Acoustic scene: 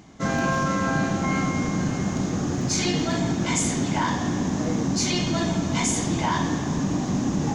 subway